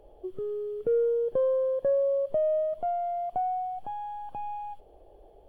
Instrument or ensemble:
electric guitar